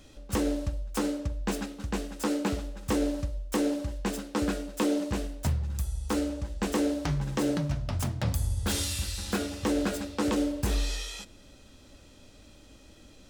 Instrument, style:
drum kit, neworleans